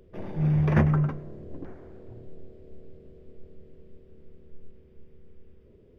Cuckoo Clock, Breaking Down, A
Using one of my cuckoo clock recordings, I played it multiple times, each at a slower speed than the last, giving the impression of it breaking.
An example of how you might credit is by putting this in the description/credits:
The sound was recorded using a "H1 Zoom recorder" on 5th December 2017, also with Kontakt and Cubase.
clockwork, mechanical, clock, down, breaking, machine, tick, cuckoo, break